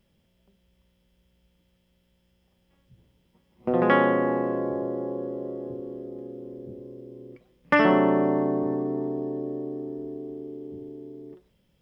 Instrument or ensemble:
electric guitar